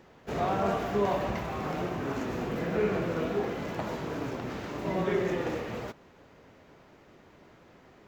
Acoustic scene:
crowded indoor